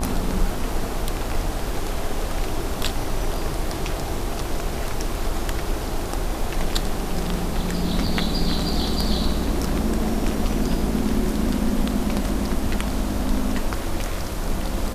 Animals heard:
Black-throated Green Warbler, Ovenbird